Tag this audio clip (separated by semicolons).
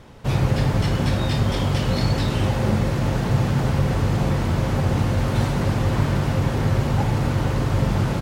bird; home; thailand; traffic